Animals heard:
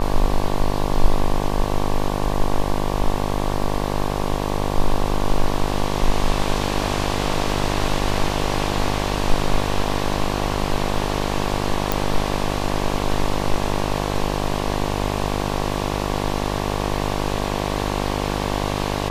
Ovenbird